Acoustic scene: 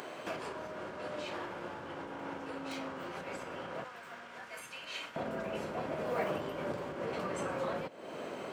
subway